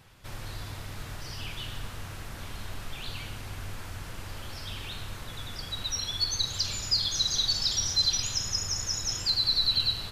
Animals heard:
Ovenbird, Red-eyed Vireo, Winter Wren